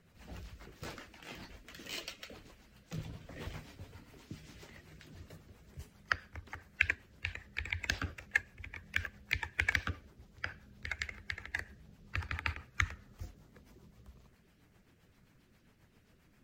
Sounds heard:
footsteps, keyboard typing